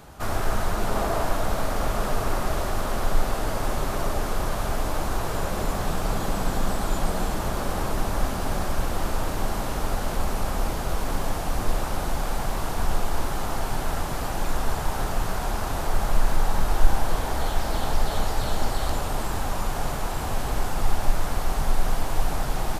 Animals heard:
Blackburnian Warbler, Golden-crowned Kinglet, Ovenbird